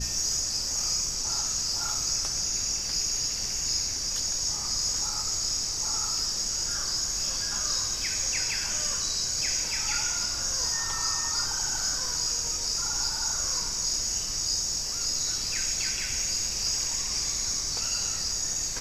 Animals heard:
Buff-breasted Wren, Pygmy Antwren